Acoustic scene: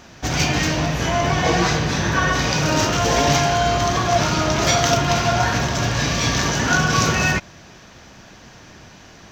crowded indoor